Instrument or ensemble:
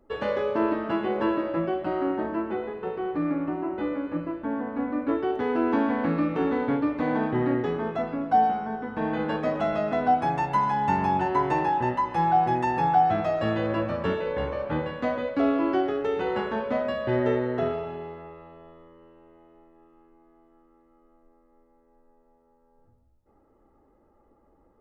solo piano